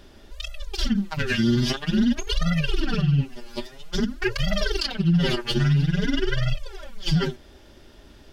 Our Brains are sensationally smart. I have damaged this well known song, so much damage to the file that there is no sinus Waves left (our sound center is based on sinus Waves. The resulting song should be meaningless noise, but not for our brilliant brain, instead you hear ,cleary, Happy Birthday to you. More complicatd than what you Believe!